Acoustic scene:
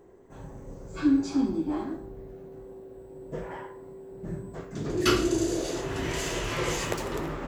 elevator